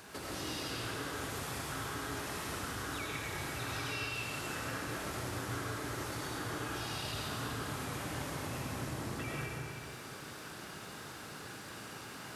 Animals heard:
Gray Catbird